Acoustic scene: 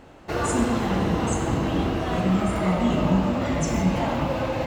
subway station